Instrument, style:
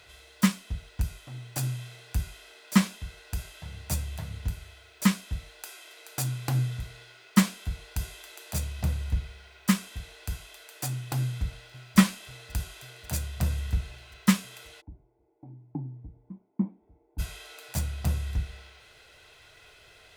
drum kit, soul